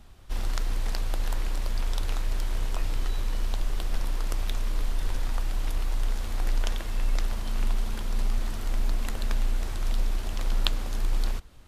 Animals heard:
Hermit Thrush